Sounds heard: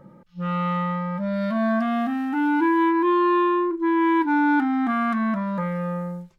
wind instrument and woodwind instrument, musical instrument, music